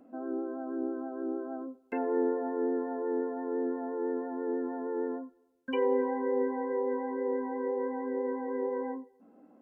Simple calming sounding synth chords played on FL Studio. Recorded and processed in audacity.
This sound was created at: 30 July 2020, 9:40:11 PM GMT+10
Note: Sounds are better sounding when downloaded.
pad, nostalgic, notes, synth, ambience, electronic, drone, calm, chord, effect, noise, Nostalgia, ambient, soothing, soundscape, atmosphere, sci-fi, sound, ambiance